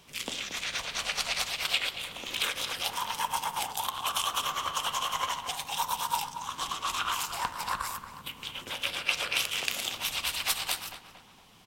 teeth brusing
brush, film, OWI